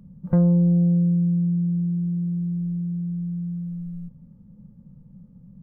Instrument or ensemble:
electric guitar